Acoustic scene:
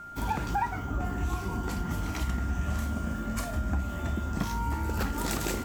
park